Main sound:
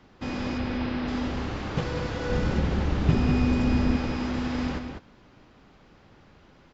slide rail